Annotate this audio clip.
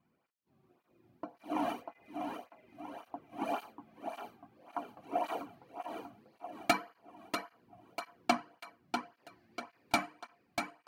Sliding Metal Cup Hit Table at the End
Sliding a metal cup or mug on a wooden table with a bang on the end.
Recorded using Hi-Q app by Audiophile on a Samsung Galaxy S7.
Bang, Cup, Metal, Mug, Slide, Sliding, Table, Wooden